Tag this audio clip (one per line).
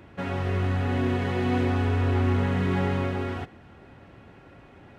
music
ambience
suspense
spooky
atmosphere
background
mood
strings
drama
dramatic
dark
thriller
soundscape
cinematic
pad
ambient
scary
film
deep
thrill
movie
horror
story
drone
background-sound
trailer
hollywood